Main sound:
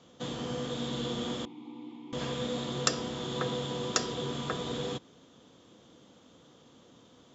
valve